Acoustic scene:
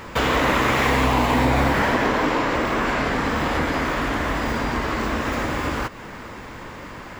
street